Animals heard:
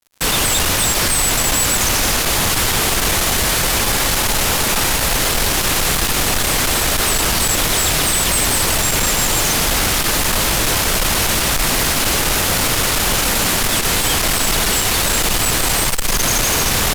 Golden-crowned Kinglet